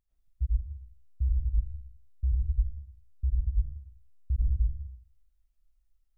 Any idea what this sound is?
Firstly, I decided to generate a click track. I kept only two clicks, and I changed the pitch of each one (deep for both, and one a bit deeper than the other). I also eased the high-pitched and highlighted the low-pitched.
I deleted a little silence moment which was between the clicks, in order to have a rhythm similar to heartbeat.
Finally, periodically, I repeatedly duplicated this clicks.